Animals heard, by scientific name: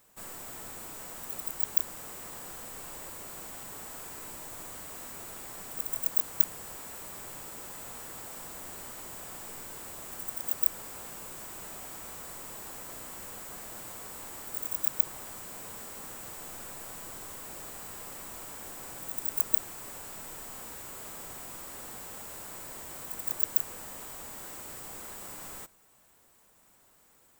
Poecilimon paros